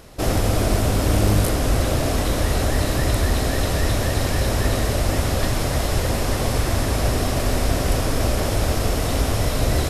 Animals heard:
Northern Cardinal